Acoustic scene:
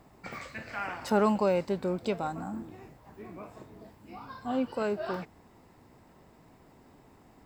park